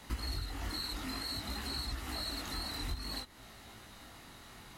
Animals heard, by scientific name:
Gryllus campestris